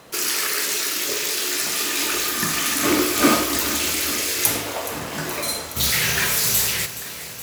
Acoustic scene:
restroom